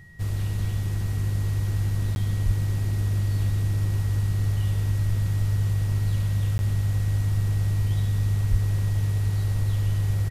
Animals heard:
Blue-headed Vireo